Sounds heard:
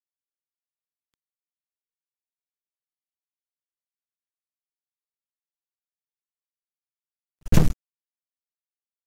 zipper (clothing), domestic sounds and home sounds